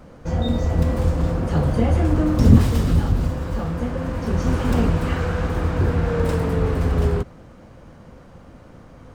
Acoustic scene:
bus